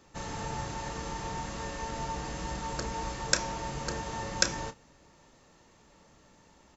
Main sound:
valve